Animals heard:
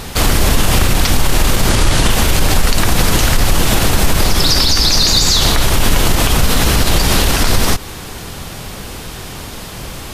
Chestnut-sided Warbler